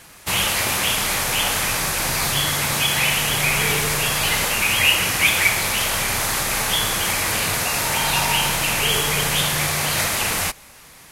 Recorded inside of the Jungle building at the Sedgwick County Zoo. Known birds include: Common Bulbul, Violet Turaco, Beautiful Fruit-dove, Victoria Crowned Pigeon, Golden-breasted Starling, White-bellied Go-away-bird, Pheasant Pigeon, Bridled White-eye, Blue-gray Tanager and Oriole Warbler. There is a waterfall as well. Recorded with an Edirol R-09HR.